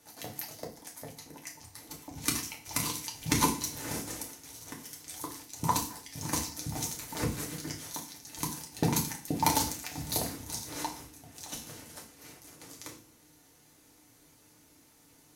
Dog gnawing a bone
My dog is gnawing a big bone in his bed. Recorded with my iPhone + Tascam iM2 mic. Very close perspective.
eating, meat, close, chew, zombie, flesh, bones, chewing, Dog, bone, perspective, gnawing